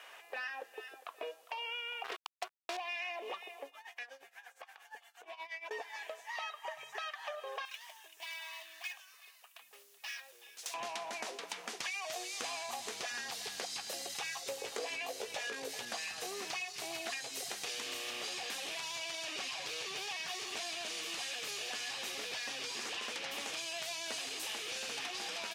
Wah Guitar Jam Part3
Live recording with guitarist Ajax
Jam, Wah, Guitar